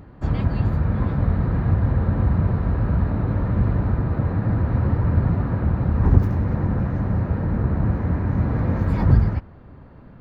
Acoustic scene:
car